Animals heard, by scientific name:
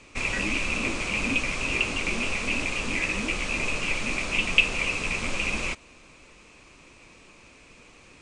Boana bischoffi, Leptodactylus latrans, Sphaenorhynchus surdus